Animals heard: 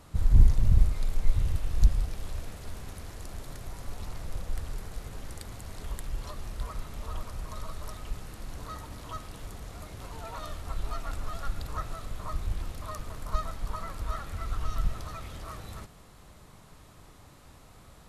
Canada Goose